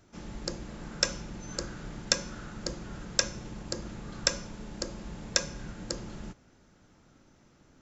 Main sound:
valve